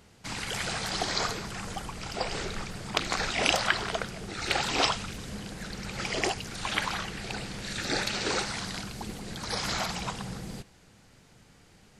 Seashore Atmos LW
Recording of lapping waves with distant boat approaching in the background.
lapping, boats, Seashore, distant, diesel, waves, Atmosphere